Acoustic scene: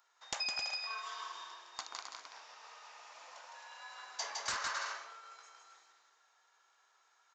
elevator